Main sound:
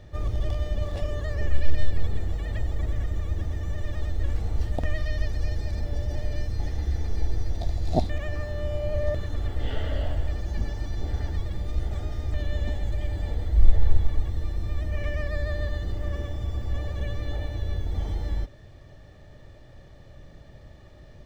mosquito